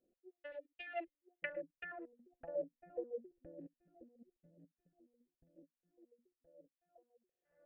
SpaceDub 006 HF hearted
More cool dub/ambient-dub SFX synthesized in Audacity.